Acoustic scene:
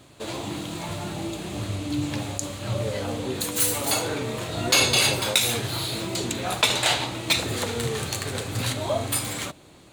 restaurant